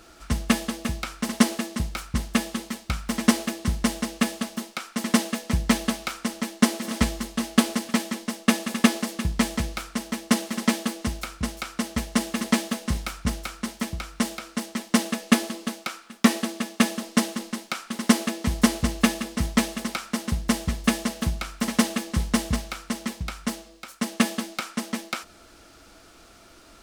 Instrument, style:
drum kit, latin